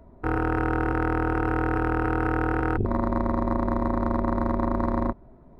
scientific apparatus-cart(03)
The sound is what I know of the tones and general electronic
sounds that scientific instruments make in laboratories.
Partly imagined, partly from documentaries.